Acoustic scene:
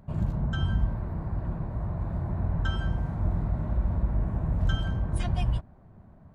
car